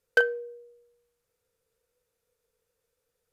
A balafon I recorded on minidisc.
africa, balafon, percussive, wood